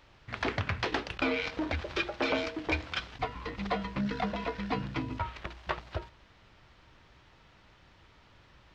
Optigan Drums MG Reel
The second in our series of classic hardware drum sounds, this Reel of 17 drum patterns were taken from our collection of discs for the Optigan!
Designed by Mattel and available from 1971-1976, the Optigan was an organ that used an optical playback system to interpret drawings made on clear discs as sounds. These sounds included organs, guitars, voices and, in some cases, drum loops.
The 17 drum patterns in this Reel exist as individual Splices, all formatted to loop at the same rate— patch EOSG to your favorite clock divider/multiplier and create new rhythms and sequences based around the Optigan loops!
As always, experiment and have fun!
Be sure to check out our Reel of drum patterns from the Casio SK-1 as well:
For more information on the Morphagene, head to our website: